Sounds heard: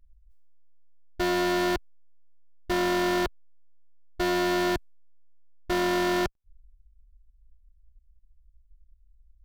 alarm